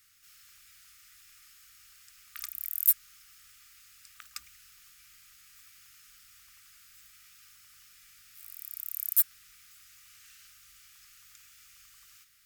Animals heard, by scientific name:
Poecilimon obesus